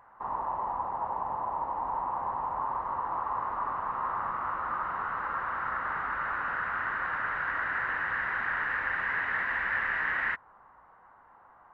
This is version 2 of the previous uploaded Arctic Winds, the 2nd LFO now manipulates the rate of the first LFO correctly. (I used 2 low frequency operators (LFO) on a Low Pass Filter (24db) on a generic pink noise sound with medium resonance settings, one of these LFO's was manipulating the other one with a random ramp, to make it sound more diverse and realistic. I put an aditional long envelope on the q (resonance) also, not to mention some chorus at a low tempo to make it kinda binaural with a stereo delay at a short time setting...) I hope you enjoy it!